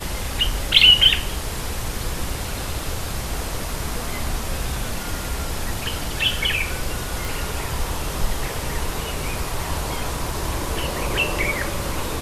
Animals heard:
Common Bulbul